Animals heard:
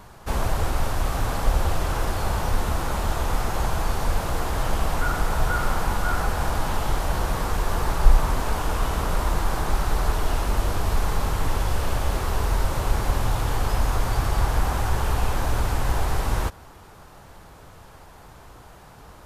American Crow